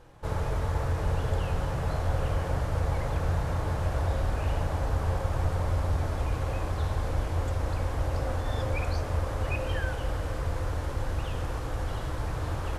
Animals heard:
Gray Catbird, Red-eyed Vireo